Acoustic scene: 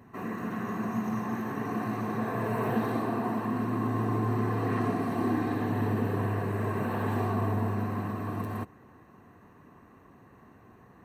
street